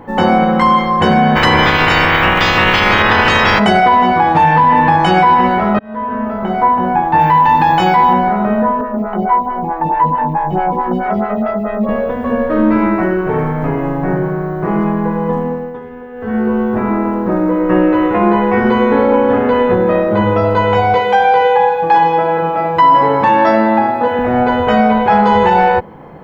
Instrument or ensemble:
solo piano